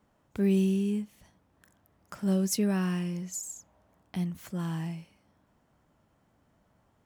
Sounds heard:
female speech and woman speaking, speech, human voice